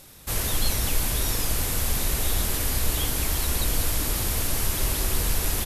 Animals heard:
Hawaii Amakihi